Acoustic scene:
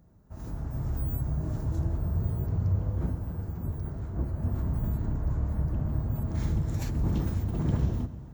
bus